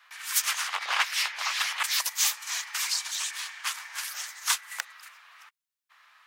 MySounds GWAEtoy Squeaky
field, recording, TCR